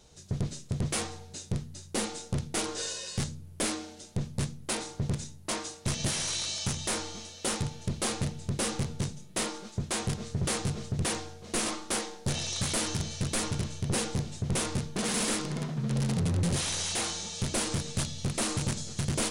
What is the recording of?
Drums recorded a long time ago with I don't know what kind of crap mic.